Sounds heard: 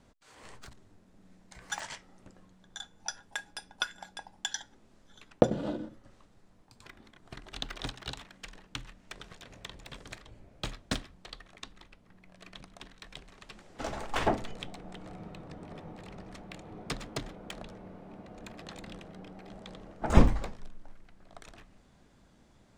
keyboard typing, window open close